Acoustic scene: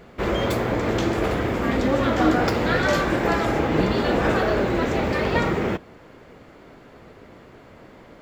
cafe